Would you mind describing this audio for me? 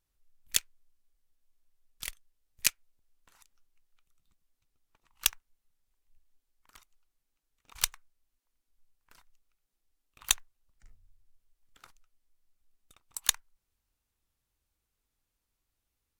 Pistols/Handguns manipulated and toyed with
Sound of various airsoft handguns, both metallic and ABS (Plastic), being cocked, decocked, magazine pulled in and out, trigger pressed when empty, and at the end, a plastic shotgun being cocked and fired.
The weapons being recorded (in order of appearance) are a metallic KJW KP-05 (Hi-Capa, 1911-esque); metallic WE Colt 1911; a ABS Tokyo Marui Beretta M92F, and a chinese plastic short-barreled shotgun.
Recorded with a Studio Projects B1 + M-Audio Fast Track Pro, in a recording studio.
1911, weapon